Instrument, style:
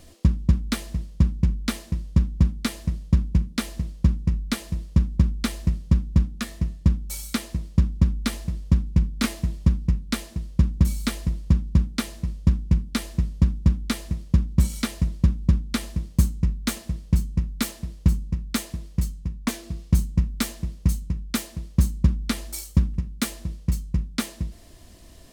drum kit, rock